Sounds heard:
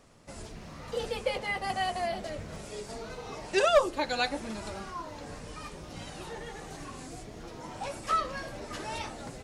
insect, wild animals, animal